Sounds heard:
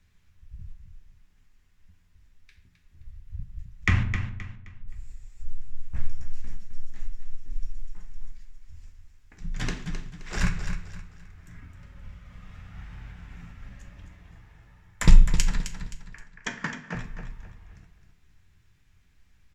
footsteps, wardrobe drawer open close, window open close